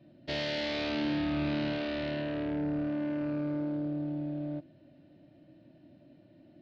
11 Dist guitar power d long
Long d power chord - Distorted guitar sound from ESP EC-300 and Boss GT-8 effects processor.
distorted, distortion, guitar, power-chord, rhythm-guitar